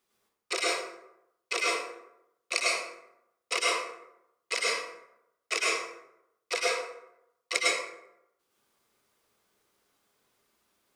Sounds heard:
tick-tock, clock, mechanisms